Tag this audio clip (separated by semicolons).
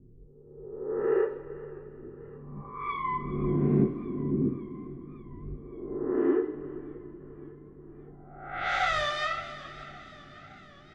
Squeak; Door; Squeaking; Creak